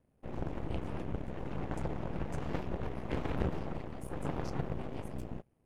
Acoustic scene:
subway